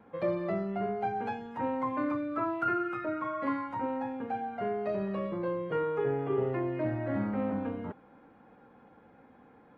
Practice Files from one day of Piano Practice (140502)
Piano, Practice, Logging